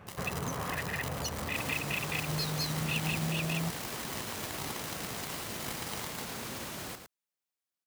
Omsk Victory park 10 1
Athmosphere in the Victory park, Russia, Omsk. Slightly into the interior of the park, lake wetland. Loud sound of bird. Hear noise of cars from nearby highway.
XY-stereo.
Russia, noise, athmosphere, lake-wetland, Omsk, victory-park, bird, park